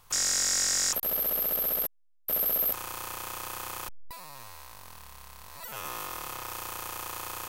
Box of nails